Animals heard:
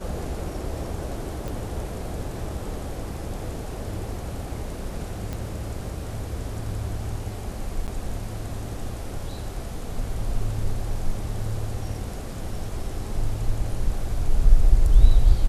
Eastern Phoebe